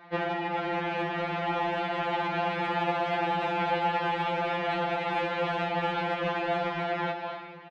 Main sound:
fan